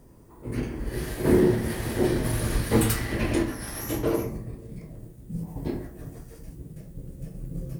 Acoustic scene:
elevator